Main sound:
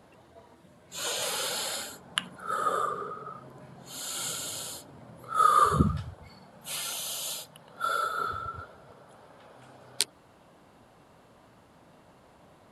sigh